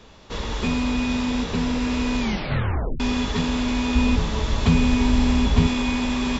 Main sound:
slide rail